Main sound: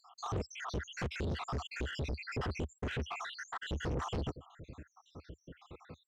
slide rail